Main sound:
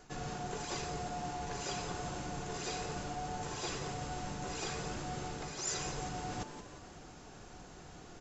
slide rail